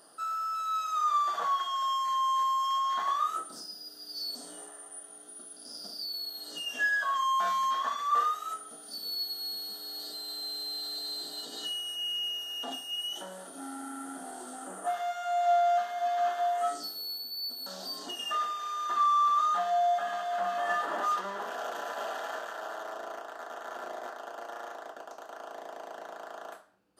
Electric guitar feedback. The signal is being routed from one amp into a small miniamp.